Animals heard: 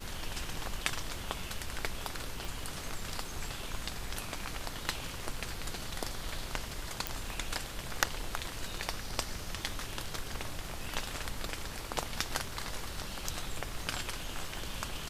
Black-throated Blue Warbler, Blackburnian Warbler